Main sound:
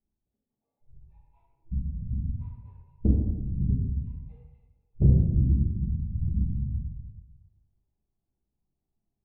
sniff